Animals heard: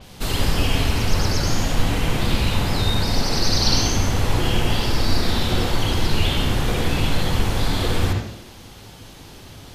Black-throated Blue Warbler, Chestnut-sided Warbler, Mourning Warbler, Red-eyed Vireo